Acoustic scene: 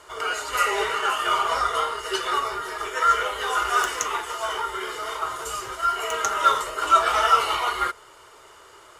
crowded indoor